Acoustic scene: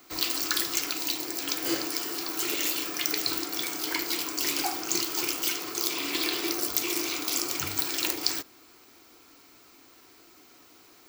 restroom